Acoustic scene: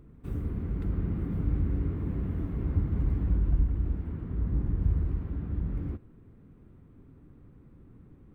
car